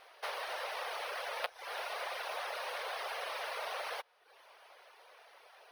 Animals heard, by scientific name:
Poecilimon zwicki